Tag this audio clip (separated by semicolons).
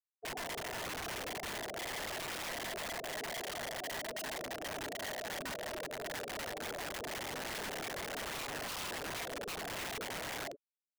transport; train; seoul